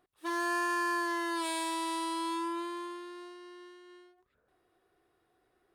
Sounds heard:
harmonica, musical instrument, music